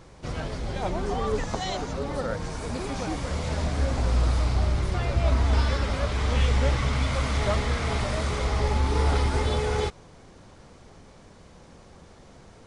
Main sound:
horn honk